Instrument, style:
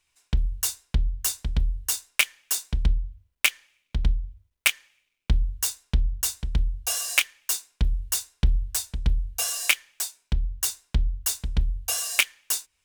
drum kit, funk